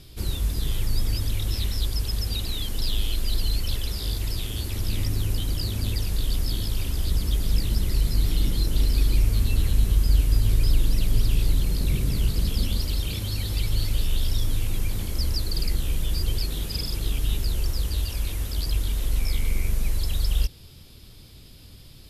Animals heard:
Eurasian Skylark